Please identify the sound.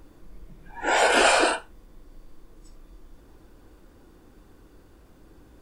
glass slide 02
sliding a glass across a table
table, glass, slide